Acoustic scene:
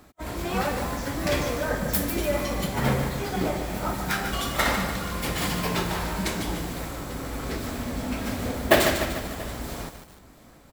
cafe